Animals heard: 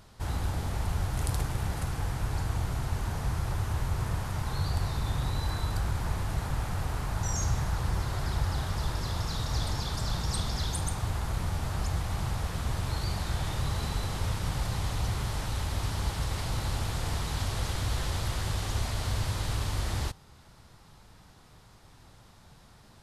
American Robin, Eastern Wood-Pewee, Ovenbird